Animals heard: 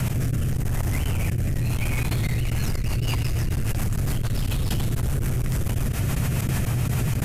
Chestnut-sided Warbler, Hermit Thrush, Mourning Warbler, Rose-breasted Grosbeak